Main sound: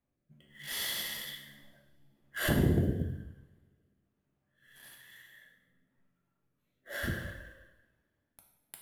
sigh